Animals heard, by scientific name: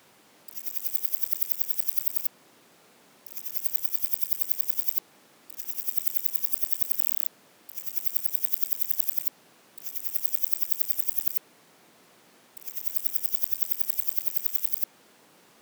Parnassiana coracis